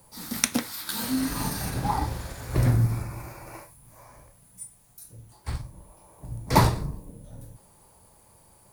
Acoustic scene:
elevator